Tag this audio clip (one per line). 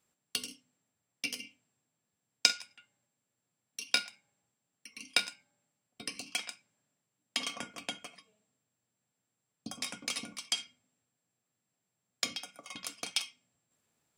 home-recording
ableton-live
field-recording